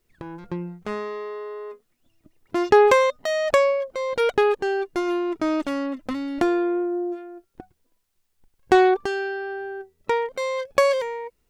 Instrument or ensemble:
acoustic guitar